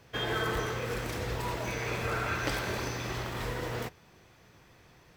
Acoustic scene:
subway station